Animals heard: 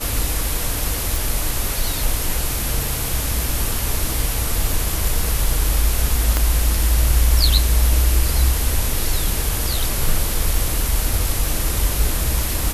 Eurasian Skylark, Hawaii Amakihi